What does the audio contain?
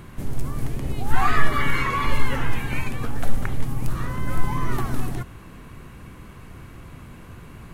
Softball Park day
Recorded 18 January, 2020 in Las Vegas, NV at baseball parks. Recorded with a Tascam DR-05X record; no adjustments have been made. The recorder was handheld as I walked along the various baseball fields. You'll hear my foot steps.
aircraft, cheering, crowds, music, softball